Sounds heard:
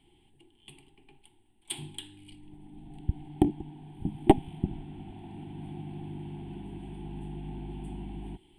microwave oven, domestic sounds and home sounds